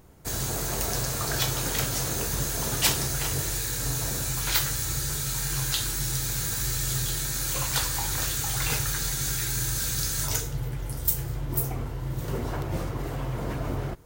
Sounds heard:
running water